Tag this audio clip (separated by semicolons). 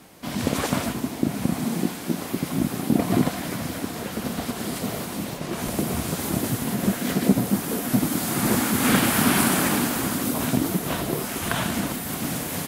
loop; winter-sport; winter; snowboard; gliding; glide; sliding; snow; field-recording; slide; ice